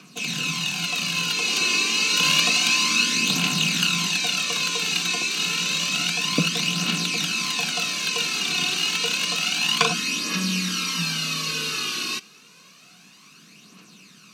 Electronic, Computer, Hard Drive - 1990s Compaq Hard Drive, Spooling Up, Turning Off
Recording of a 1995 Compaq computer desktop hard drive. Features electronic whirring, powering up / down sounds, whirring, clicking, "memory access" noise. Could be used for e.g. a movie scene with computers in the background, glitchy techno, etc.
Generator, Whirr, Access, Disk, Hard, Hum, Power, Click, Electronic, Computer, Drive, Servo